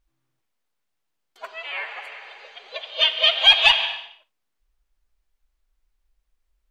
Wierd-Ass-Laugh
Me Laughing, Reversed With Reverb
Free, Edited